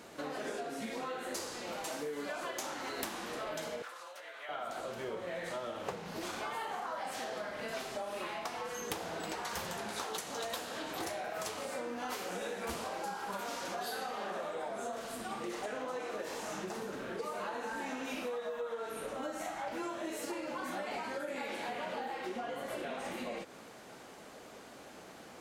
crowd int high school hallway tight light active seniors and some close lockers2